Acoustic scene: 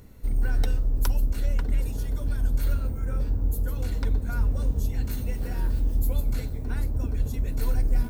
car